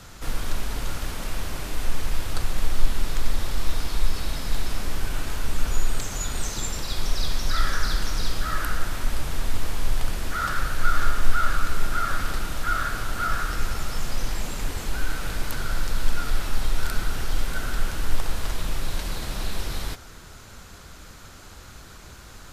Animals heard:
American Crow, Blackburnian Warbler, Ovenbird